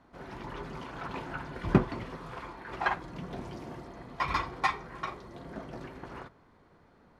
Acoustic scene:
kitchen